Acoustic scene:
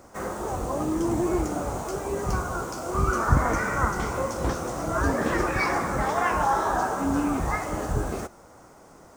park